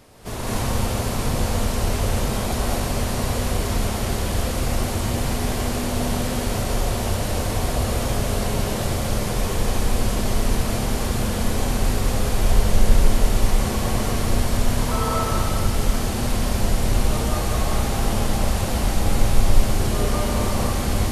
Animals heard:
Canada Goose